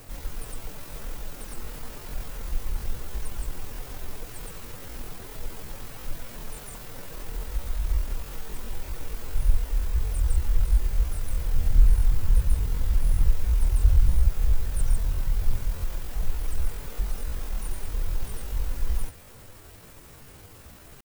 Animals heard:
American Pipit